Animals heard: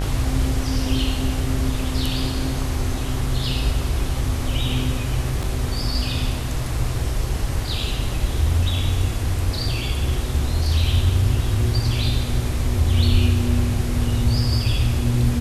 Red-eyed Vireo